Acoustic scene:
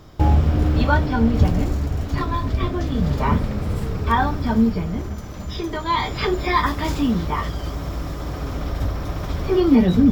bus